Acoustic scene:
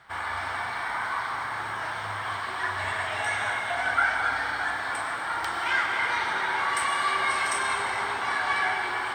residential area